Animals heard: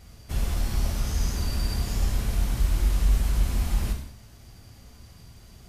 Black-throated Green Warbler, Hermit Thrush